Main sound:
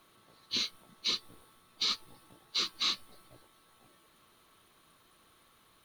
sniff